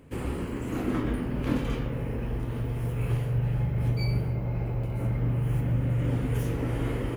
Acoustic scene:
elevator